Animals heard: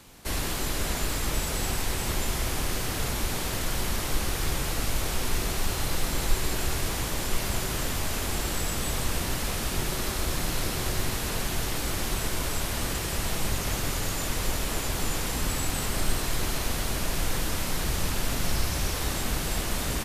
Golden-crowned Kinglet, Mountain Chickadee